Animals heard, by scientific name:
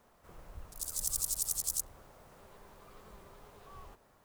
Chorthippus binotatus